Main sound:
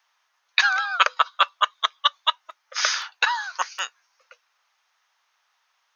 laughter